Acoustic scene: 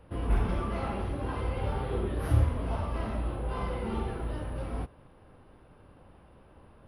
cafe